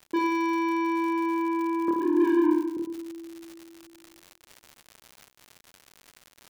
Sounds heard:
mallet percussion, percussion, musical instrument, music